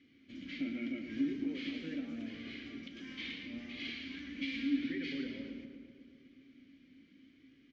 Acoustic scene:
restaurant